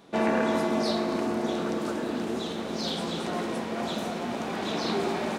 bell striking 11 near Concatedral de Santa Maria de la Redonda (Logrono, Spain). Shure WL183, Fel preamp, PCM M10 recorder